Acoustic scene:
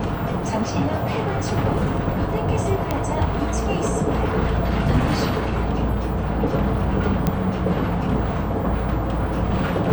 bus